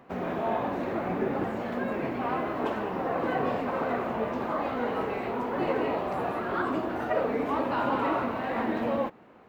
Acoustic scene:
crowded indoor